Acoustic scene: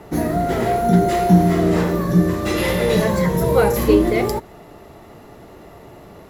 crowded indoor